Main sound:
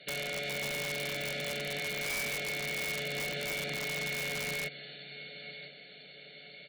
pump